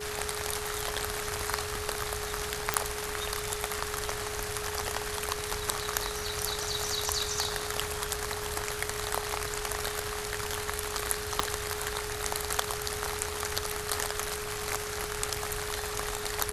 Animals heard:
Ovenbird